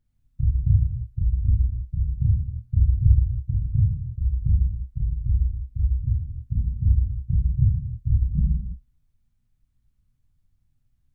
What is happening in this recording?
heart beat
This was produced by tapping on a stethoscope which had an earbud pressed against a Shure SM57 mic. Low pass filter applied, as well as compression and a gate. Chorus added. Used a recording cassette deck as a preamp going into an M-Audio Audiophile USB soundcard.
Note: If you're having problems listening to this clip, the cutoff frequency of your speaker set may be too high(solution: new speakers). The signal strength exists almost entirely in the very low frequencies, so you may need a sub-woofer to hear it. Otherwise, try turning your speaker volume all the way up. Doing so may saturate the signal and at least allow you to hear the harmonics of the signal caused by the distortion. I don't recommend it, but you'll at least maybe be able to hear something.
heartbeat, heart, beat, low-frequency